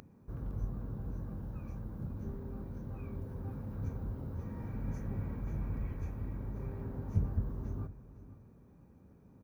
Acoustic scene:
car